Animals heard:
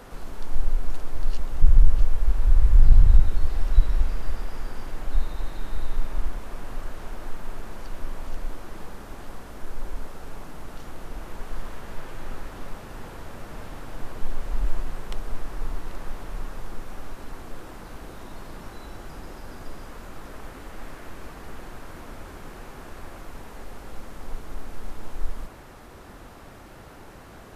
Winter Wren